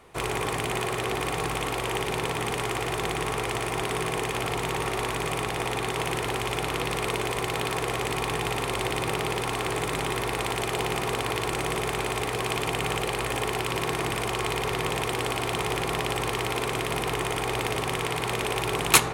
Bell & Howell 8mm film projector.
camera, bell, projector, film, movie, field-recording, cinema, cinematic, 8mm, cine, Howell, reel